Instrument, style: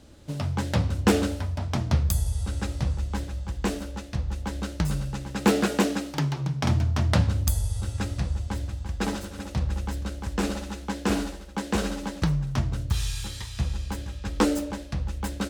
drum kit, latin